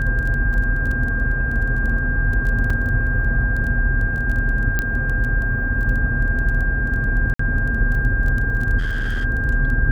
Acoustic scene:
car